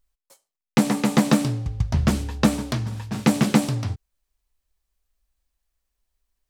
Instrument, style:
drum kit, hiphop